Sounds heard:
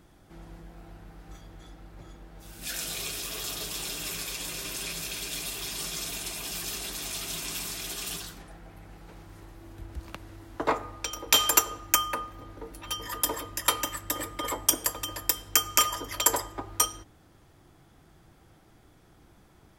cutlery dishes, microwave, running water